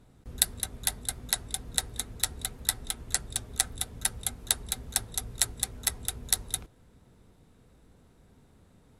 the sound of a ticking timer
timer, suspense, ticking